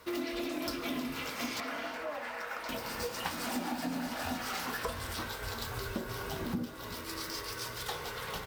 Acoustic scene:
restroom